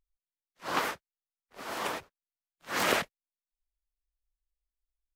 Footsteps Mountain Boots Wet Sand Sequence Mono
Footsteps sequence on Wet Sand - Mountain Boots - Walk (x24) // Run (Sequence) // Jump (x5) // Scuff (x7) // Scrape (x6) //
Gear : Rode NTG4+
boot, boots, feet, foley, foot, footstep, footsteps, jump, land, mountain, run, running, sand, scrape, scuff, shoe, shoes, sprint, step, steps, walk, walking, wet